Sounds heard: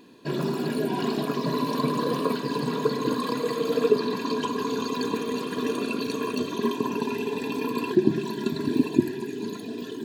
liquid